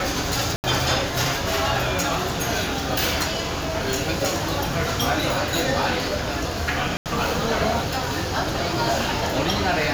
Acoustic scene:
crowded indoor